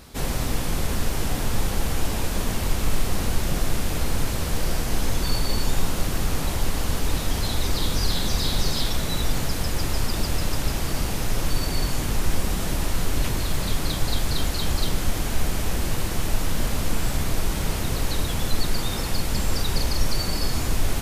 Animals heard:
Black-throated Green Warbler, Ovenbird, Winter Wren